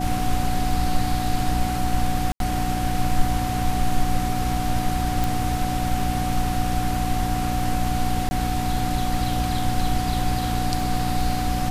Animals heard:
Black-throated Blue Warbler, Ovenbird, Pine Warbler